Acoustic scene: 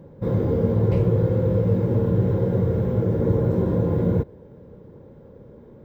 car